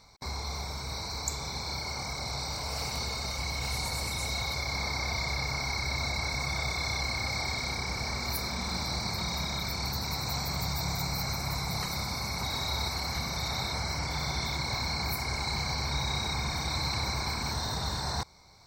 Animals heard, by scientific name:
Oecanthus latipennis